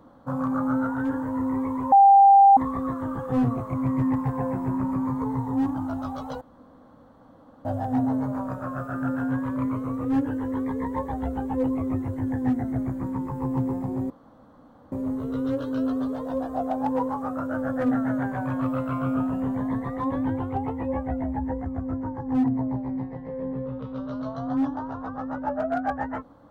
3-40min drone
Drone Made with Ableton 3.40 long